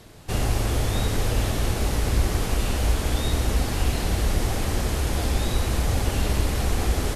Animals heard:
Eastern Wood-Pewee